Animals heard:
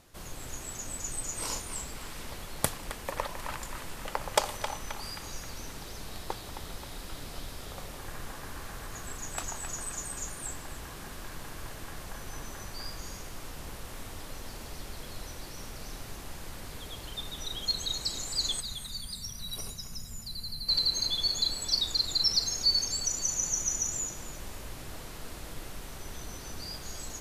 Black-throated Green Warbler, Blackburnian Warbler, Canada Warbler, Magnolia Warbler, Ovenbird, Winter Wren, Yellow-bellied Sapsucker